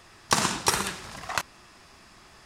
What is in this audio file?
PAINTBALL SHOOT
Double shoot with Paintball Weapon.
shoot, weapon